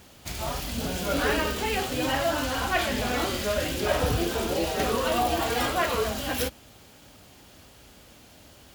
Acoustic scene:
restaurant